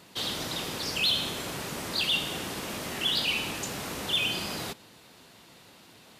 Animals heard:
Blackburnian Warbler, Eastern Wood pewee, Ovenbird, Red-eyed Vireo